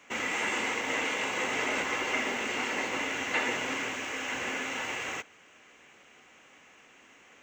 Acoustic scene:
subway